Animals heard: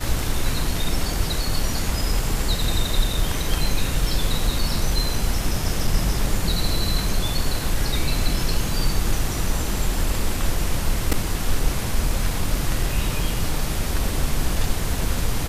Golden-crowned Kinglet, Swainson's Thrush, Winter Wren